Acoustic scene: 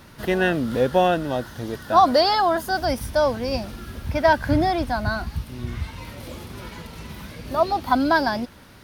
park